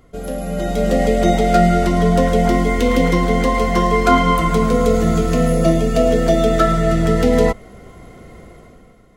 Backround Soundtrack
ambience, sentimental, zimmer, atmosphere, background-sound, hans, background, atmos, license, ambient, ambiance, music, atmo, misterbates, soundscape, calm, free